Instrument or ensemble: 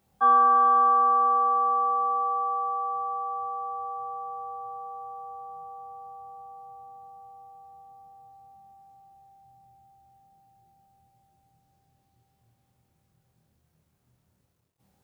tubular bells